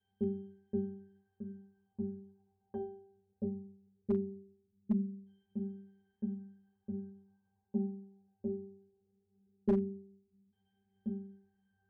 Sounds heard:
tap